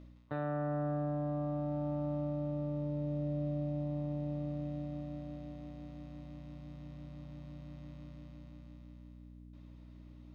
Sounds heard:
electric guitar, guitar, plucked string instrument, musical instrument, music